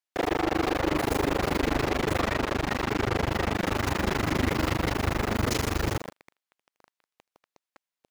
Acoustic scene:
bus